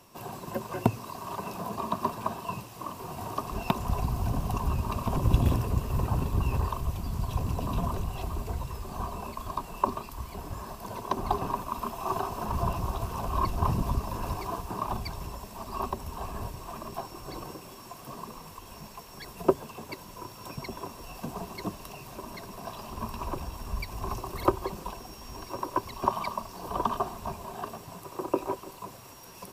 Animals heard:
Kikuyu White-eye